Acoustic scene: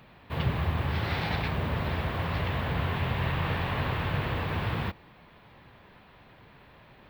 residential area